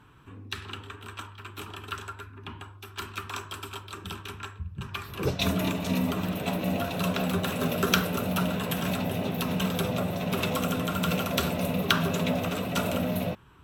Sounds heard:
keyboard typing, running water